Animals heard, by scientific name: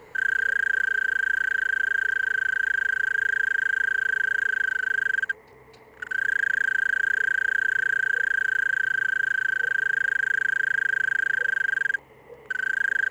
Gryllotalpa gryllotalpa